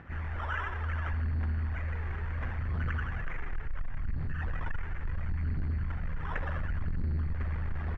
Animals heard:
Black-throated Green Warbler, Ovenbird, Red-eyed Vireo